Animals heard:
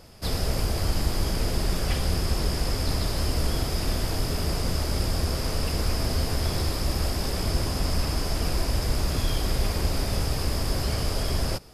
American Goldfinch, Blue Jay, Common Grackle